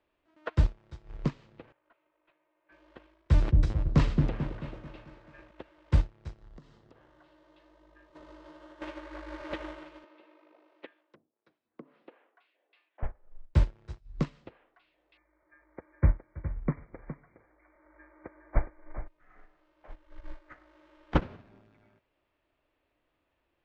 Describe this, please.
Noisy Max 4
Some lovely crunchy noise, made with Max
max, maxmsp, msp